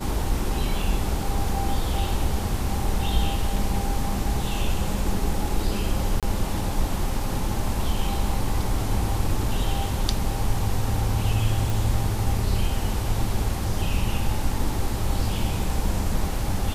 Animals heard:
Red-eyed Vireo